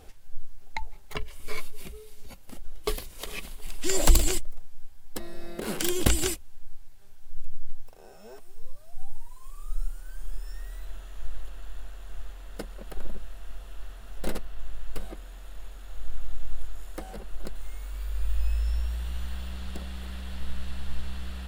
Apple USB SuperDrive reading a DVD, recorded with Aston Spirit condenser microphone in cardioid setting.